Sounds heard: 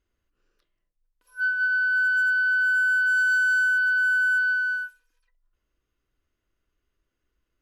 wind instrument and woodwind instrument, musical instrument, music